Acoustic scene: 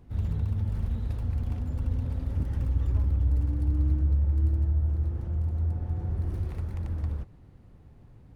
bus